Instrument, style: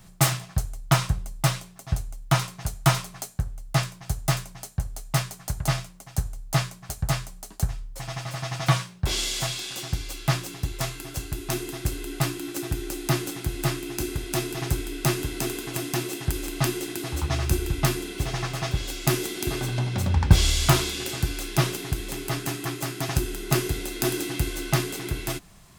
drum kit, dance